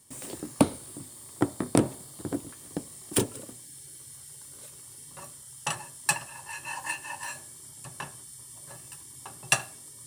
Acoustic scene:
kitchen